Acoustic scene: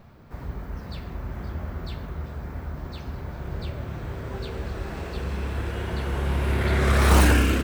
residential area